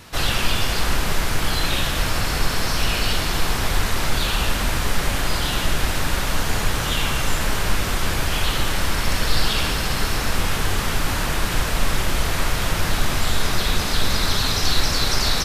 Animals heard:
Ovenbird, Pine Warbler, Red-eyed Vireo